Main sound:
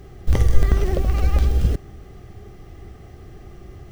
mosquito